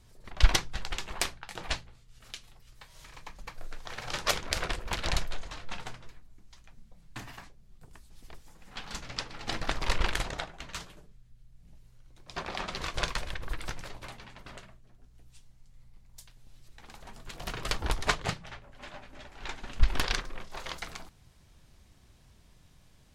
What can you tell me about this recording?
The sound of some paper being moved
fly, foley, paper, wings